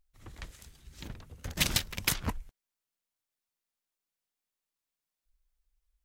Paper torn down the middle. Recorded with a shotgun mic at a close distance.